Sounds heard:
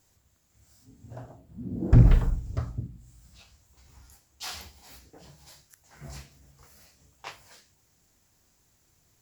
door open close, footsteps